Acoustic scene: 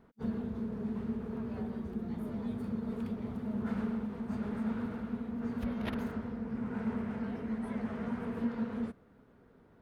subway